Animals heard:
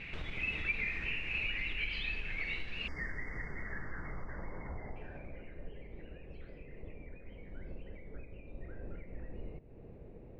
Red-billed Leiothrix